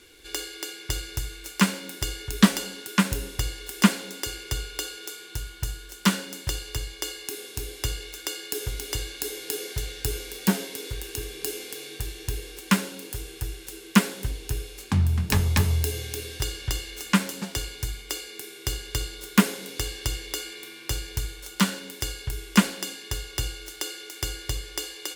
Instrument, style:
drum kit, latin